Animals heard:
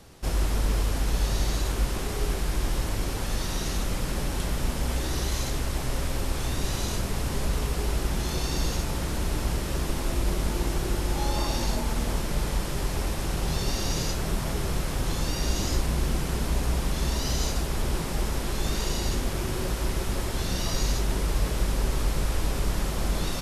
unidentified bird